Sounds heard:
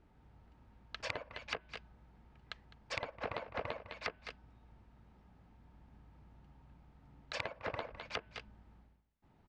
camera, mechanisms